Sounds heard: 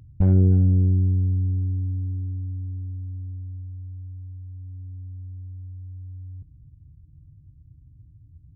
bass guitar, guitar, plucked string instrument, musical instrument, music